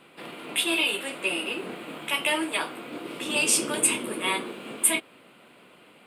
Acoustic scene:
subway